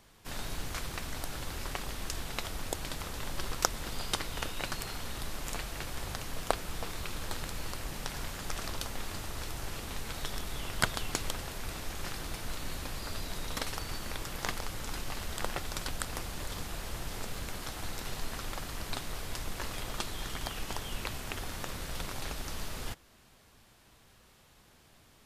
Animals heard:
Eastern Wood pewee, Veery